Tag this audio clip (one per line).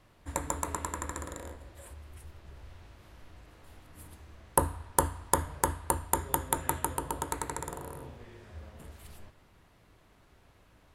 ping
pong
table
tennis